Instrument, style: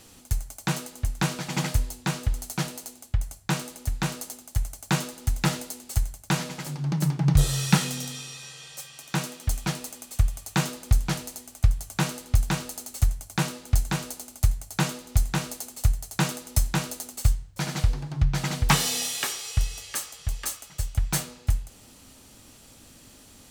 drum kit, dance